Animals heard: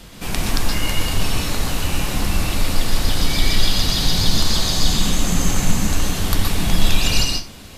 Black-and-white Warbler, Black-throated Blue Warbler, Ovenbird, Rose-breasted Grosbeak, Wood Thrush